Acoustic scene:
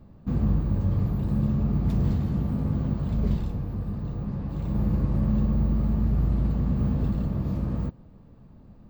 bus